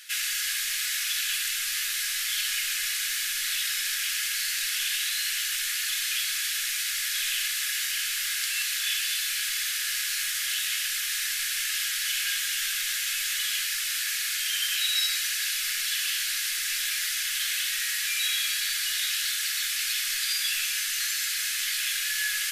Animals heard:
Eastern Wood pewee, Hermit Thrush, Red-eyed Vireo